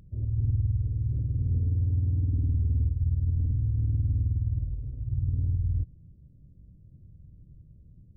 sound created from a single shot of metal, worked with plu on synthesizers and
background, engine, room, space, spaceship, synthesizing